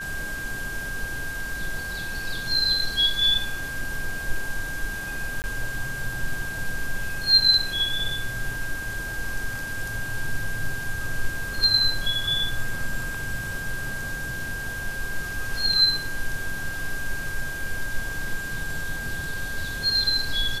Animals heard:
Black-capped Chickadee, Golden-crowned Kinglet, Ovenbird